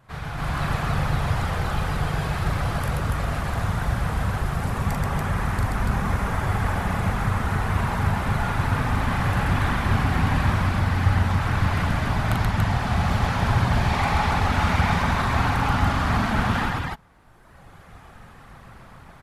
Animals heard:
Northern Cardinal